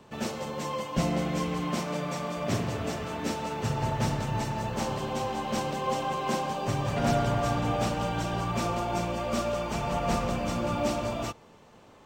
Epic chorus-song.
Sounds & Synths:Epic voices By Sf2,Ableton live,Kontakt.